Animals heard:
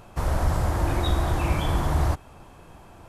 Gray Catbird